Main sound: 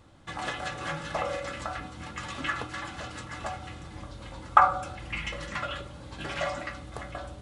drip